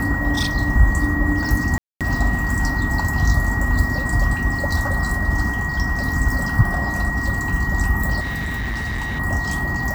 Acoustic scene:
park